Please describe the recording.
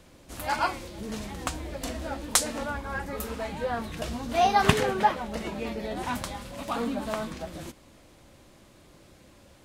village crowd active corner voices preparing fire to cook and banging pots and pans Putti, Uganda, Africa 2016
active, Africa, crowd, people, Uganda, village